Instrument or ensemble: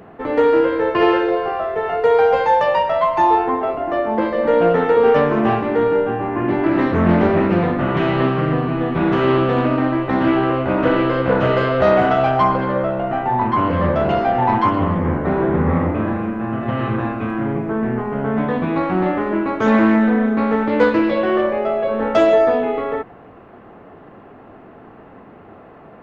solo piano